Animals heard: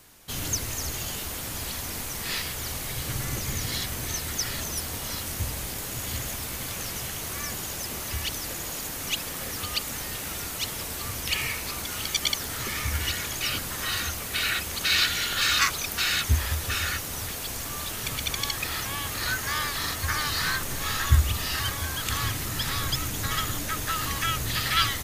Blacksmith Lapwing, Egyptian Goose